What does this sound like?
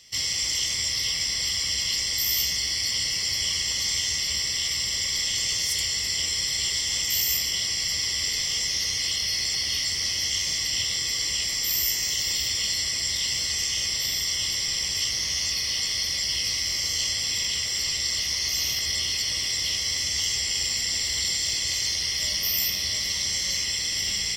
140930 night jungle nature ambience.Chiangmai Thailand. Cicades. Dogs. Roosters (ORTF.SD664+CS3e)
dog, cicadas, thailand, ambiance, field-recording, rooster, nature